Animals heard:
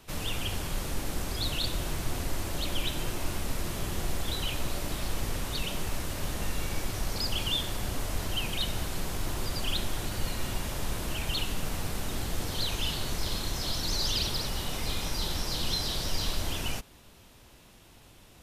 Chestnut-sided Warbler, Ovenbird, Red-eyed Vireo, Wood Thrush